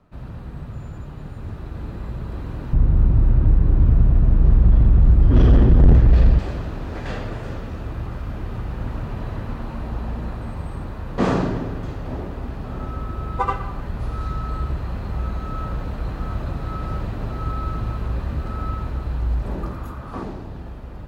A truck stopped down the block and then there was some banging around and then the truck drove away. Recorded from my bedroom window.
ambient, bang, cityscape, city, road, truck, field-recording